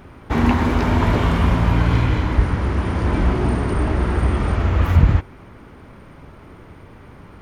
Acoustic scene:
street